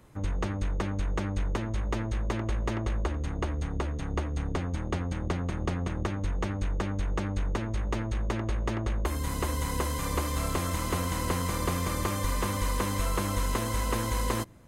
NguyệtChâu - Tiệc Vui Giang Hồ
Music loop for level 9 to 16 in game Nguyệt Châu, create use Garaband. 2010.04.28 18:26, longer version 2014.07.10
u, Nguy, game, 160-bpm, music, t-Ch, percussion-loop, loop